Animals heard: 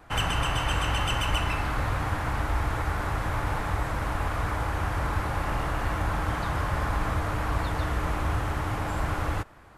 American Goldfinch, Northern Flicker